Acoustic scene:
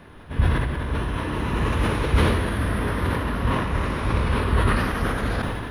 street